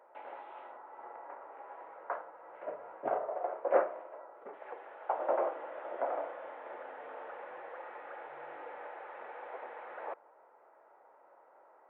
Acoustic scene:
restroom